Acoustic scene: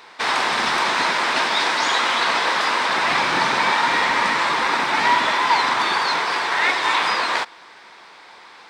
park